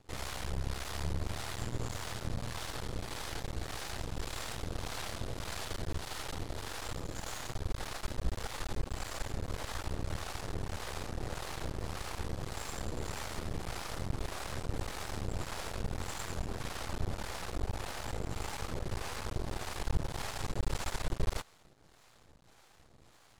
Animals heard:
Black-capped Chickadee